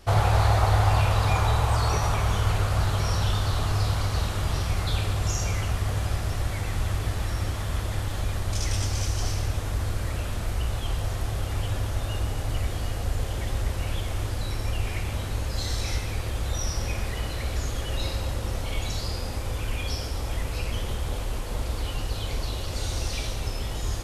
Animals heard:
Gray Catbird, Ovenbird